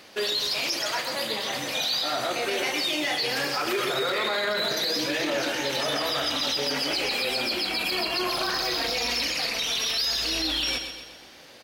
ambient of petshop, with canaries and people talk. Binaural recording done with OKM in-ear mics. Unprocessed / ambiente en tienda de animales, con gente hablando y canarios cantando